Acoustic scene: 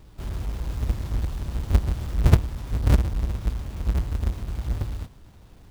street